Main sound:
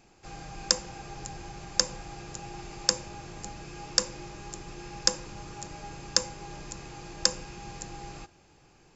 valve